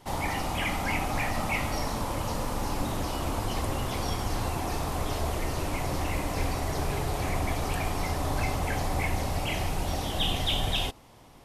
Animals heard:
Yellow-whiskered Greenbul